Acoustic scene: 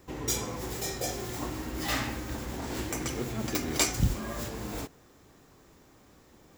restaurant